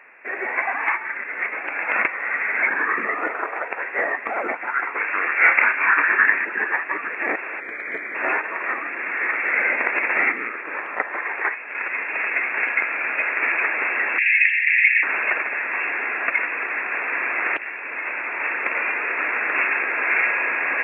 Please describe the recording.
9366.77 kHz LSB
Signals recorded at 9366.77 kHz, lower sideband.